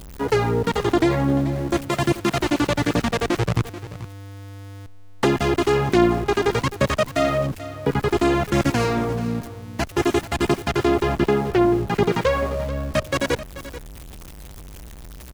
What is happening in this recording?
urban street warrior synth2
Synthloop which I created with Thor in Reason.
acid, digital, electro, lead, synth, thor, trance